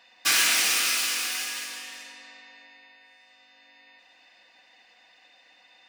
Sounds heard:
hi-hat, cymbal, percussion, musical instrument, music